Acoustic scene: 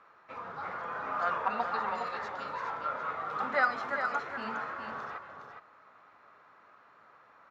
restaurant